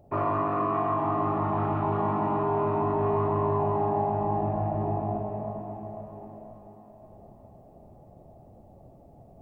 Deep Pass By
Made this with my accordion, use any way you want.
space-probe-pass-by, deep-understanding, just-found-out